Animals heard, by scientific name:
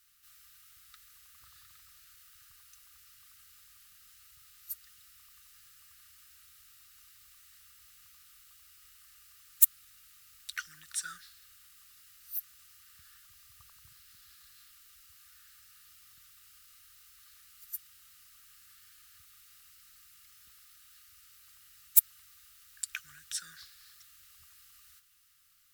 Poecilimon ornatus